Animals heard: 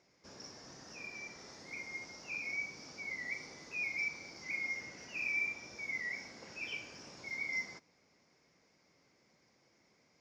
Buff-breasted Wren, Hauxwell's Thrush, Plumbeous Antbird, Thrush-like Wren